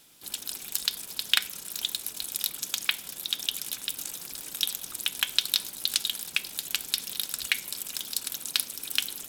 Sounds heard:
stream, water